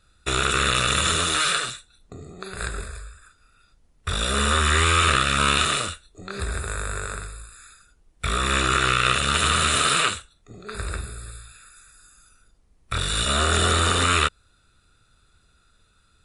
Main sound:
snoring